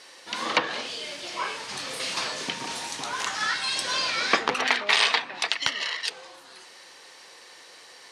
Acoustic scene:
restaurant